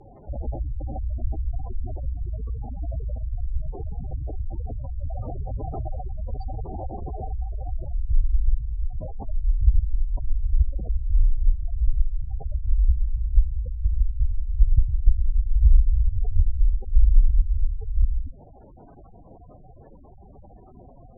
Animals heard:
Red-winged Blackbird